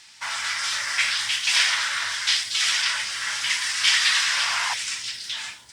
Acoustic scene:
restroom